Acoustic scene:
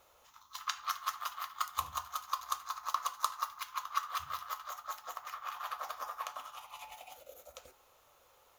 restroom